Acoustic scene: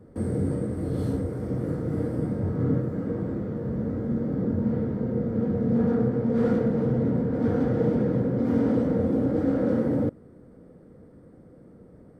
subway